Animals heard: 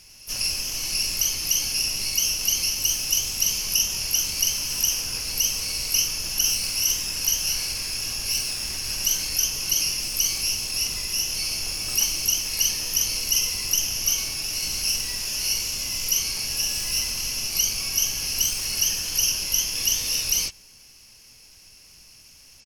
Buff-throated Woodcreeper, Dusky-capped Greenlet, Dusky-throated Antshrike, Hauxwell's Thrush, Long-billed Woodcreeper, Plain-winged Antshrike, Thrush-like Wren